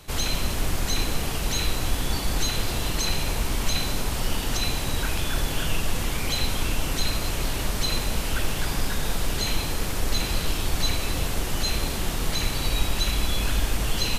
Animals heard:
American Robin, Black-capped Chickadee, Scarlet Tanager